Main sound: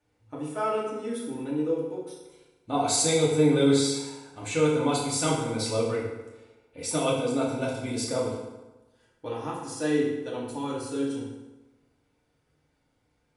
speech